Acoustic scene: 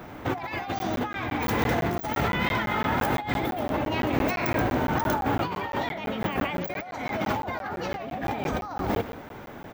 residential area